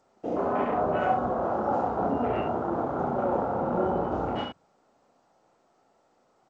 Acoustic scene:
subway station